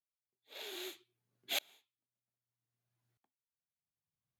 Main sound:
sniff